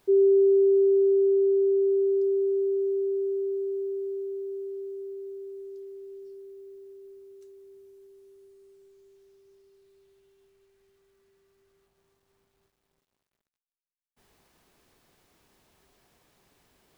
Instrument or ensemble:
vibraphone